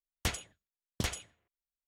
Layered sound made from door mechanisms, handclap and whistle. Recorded with AKG 2006 mixed in Audacity.